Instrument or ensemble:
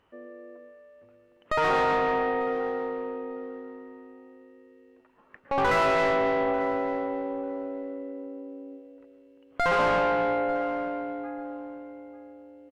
electric guitar